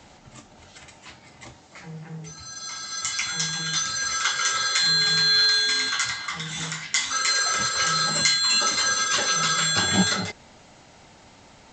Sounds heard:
cutlery dishes, keyboard typing, phone ringing